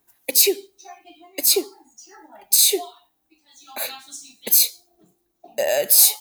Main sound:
sneeze